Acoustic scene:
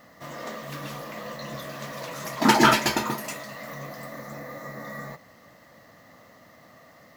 restroom